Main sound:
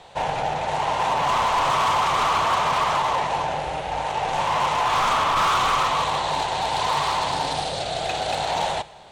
wind